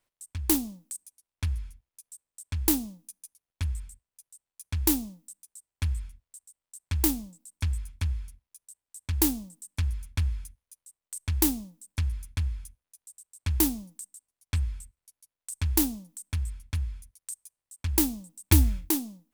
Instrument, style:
drum kit, afrocuban